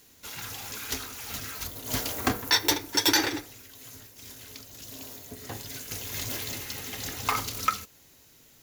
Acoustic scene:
kitchen